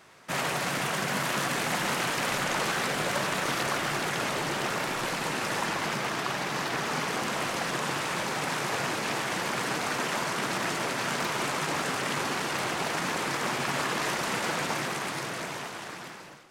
Water Stream-Flowing 03
A selection of nature sounds.